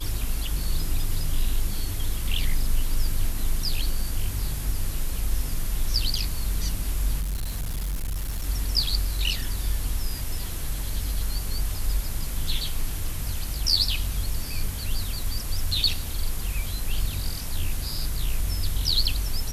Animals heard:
Eurasian Skylark, Hawaii Amakihi